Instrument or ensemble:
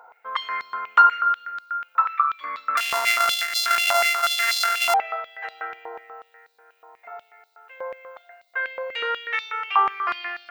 solo piano